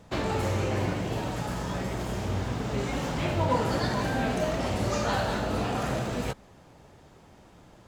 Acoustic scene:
cafe